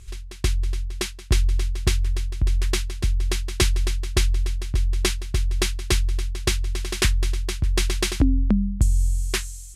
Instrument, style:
drum kit, rock